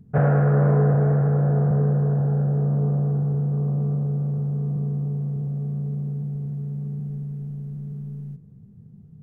Asian Gong
Recorded this in my school band room
China, Korea, Instrument, India, Drums, drum, Thailand, Asia, Japan